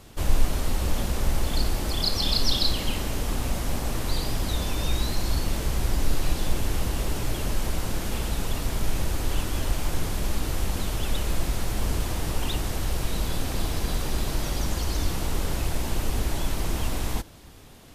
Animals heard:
Chestnut-sided Warbler, Eastern Wood pewee, Mourning Warbler, Ovenbird, Red-eyed Vireo